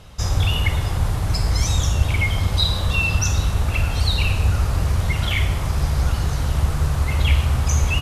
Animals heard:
Gray Catbird